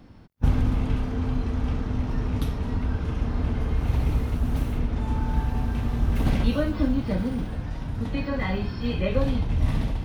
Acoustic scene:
bus